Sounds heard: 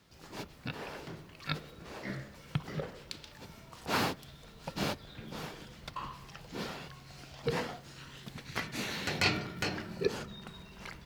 livestock and farm animals and working animals, animal